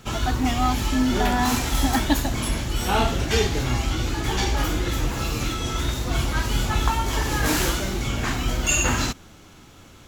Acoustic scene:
restaurant